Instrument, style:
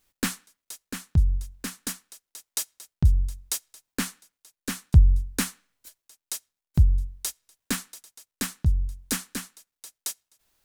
drum kit, reggae